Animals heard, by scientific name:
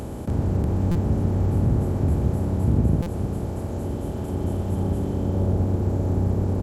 Yoyetta celis